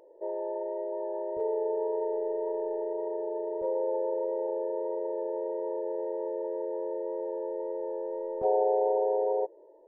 Piano test 1
Piano used in LMMS addzynsubfx,,just experimenting
Ambiance, Ambient, Lmms, Loop, Piano, Synth